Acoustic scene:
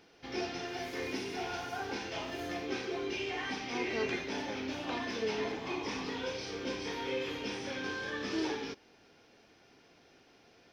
restaurant